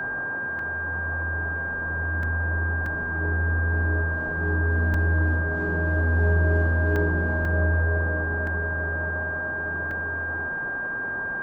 a synth pad chord